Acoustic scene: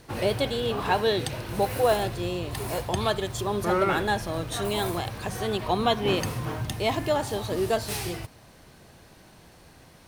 restaurant